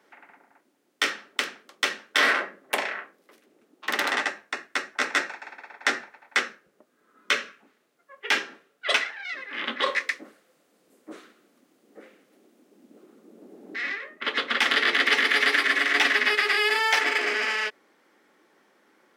Squeaking Door
cacophonous, close, door, squeaky, cellar, wooden, squeeky, discordant, squeak, opening, Squeaking, open, gate, wood